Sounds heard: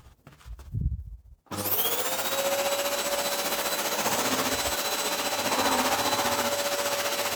footsteps, vacuum cleaner